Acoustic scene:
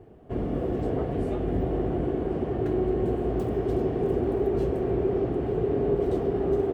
subway